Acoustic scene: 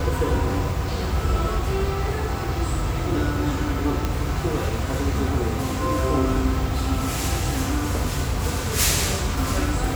restaurant